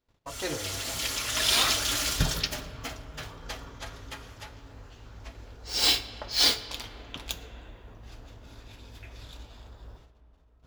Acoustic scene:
kitchen